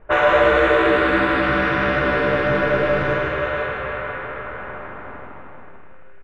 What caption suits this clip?
Something noisy with some ambience,with a lot of a lousy reverb...